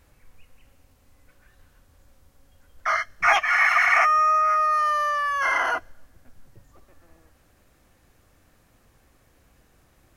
This is our rooster Faranelli.